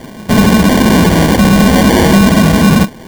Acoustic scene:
cafe